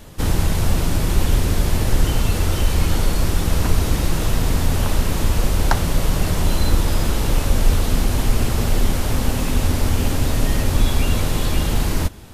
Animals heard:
Hermit Thrush